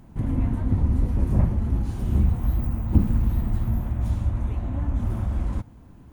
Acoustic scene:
bus